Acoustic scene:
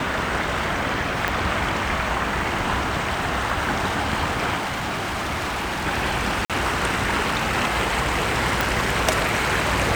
park